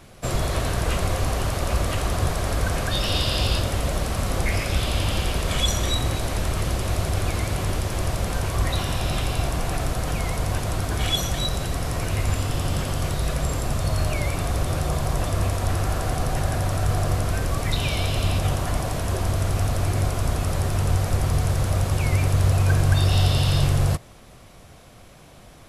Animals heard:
Common Grackle, Eastern Bluebird, Red-winged Blackbird